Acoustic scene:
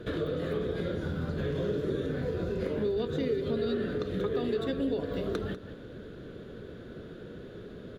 crowded indoor